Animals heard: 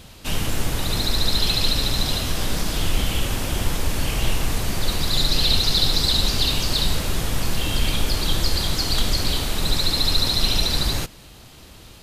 Dark-eyed Junco, Ovenbird, Red-eyed Vireo, Wood Thrush